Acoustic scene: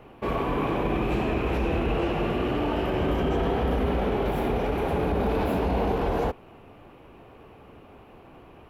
subway station